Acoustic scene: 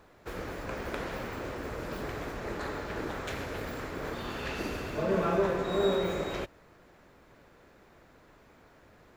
subway station